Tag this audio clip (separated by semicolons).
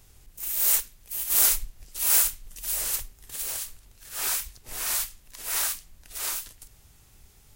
cleaning; falling; sweep; sweeping; broom